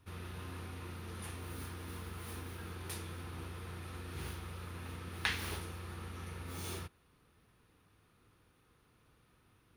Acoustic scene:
restroom